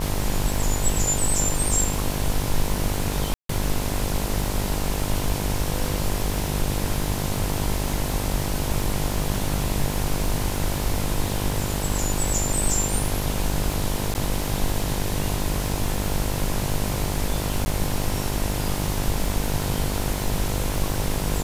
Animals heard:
Black-throated Green Warbler, Blackburnian Warbler